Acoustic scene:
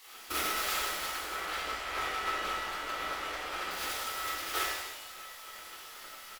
kitchen